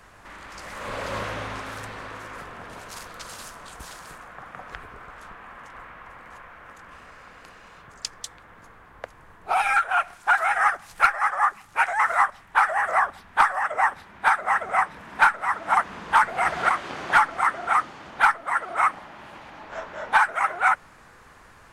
Ben Shewmaker - Noisy Dog
Noisy dog that used to live nearby
animals, dog